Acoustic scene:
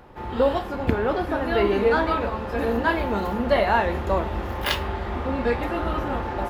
restaurant